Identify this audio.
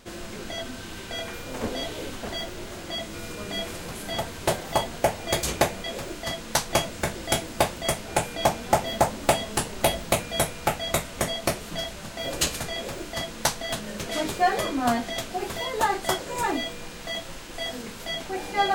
180081 Hospital Physiotherapy 01
A patient being treated during a Physiotherapy session
OWI, Monitors, Hospital